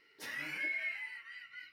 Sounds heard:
laughter, human voice